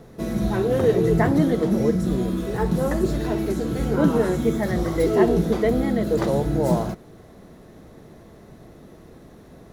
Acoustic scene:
restaurant